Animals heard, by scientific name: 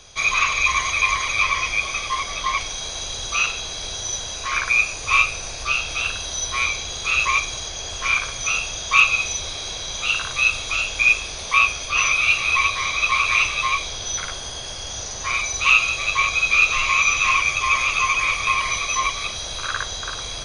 Boana albomarginata, Phyllomedusa distincta